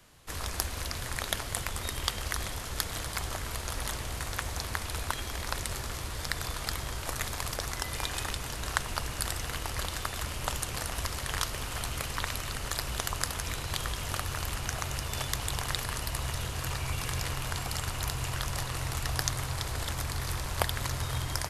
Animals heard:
Wood Thrush